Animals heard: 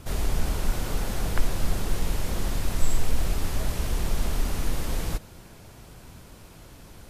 Brown Creeper